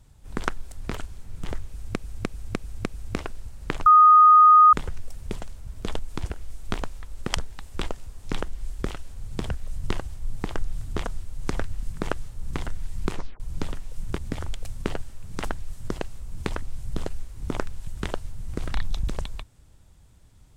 Footsteps from boots on a sidewalk.